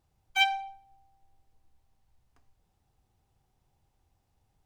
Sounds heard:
bowed string instrument, musical instrument, music